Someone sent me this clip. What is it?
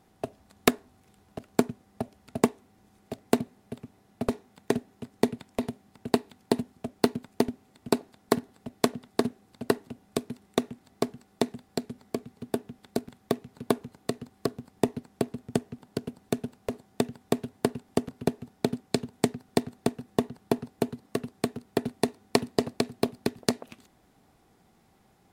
macbook/recordpad
arroowhead ecoshape bottle